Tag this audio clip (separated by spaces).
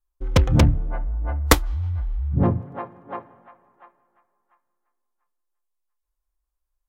130bpm 2652 bass bassloop beat delay drum drumloop filter loop lowpass minimal percussion reverb subbass synthesizer techno wobble